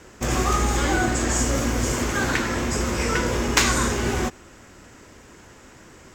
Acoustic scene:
restaurant